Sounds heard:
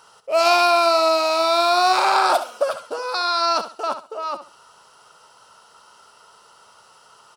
screaming, crying and sobbing, human voice